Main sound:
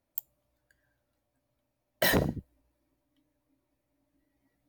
cough